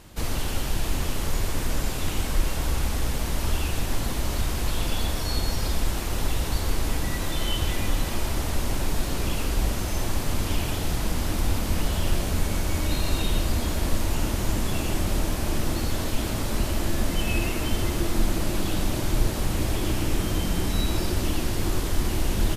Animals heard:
Hermit Thrush, Red-eyed Vireo